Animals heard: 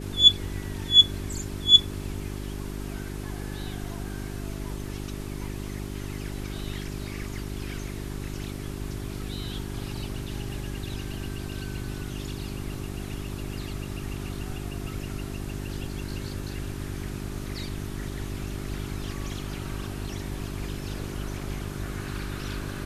Brubru